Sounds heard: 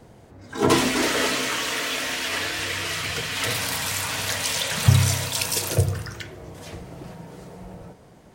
running water, toilet flushing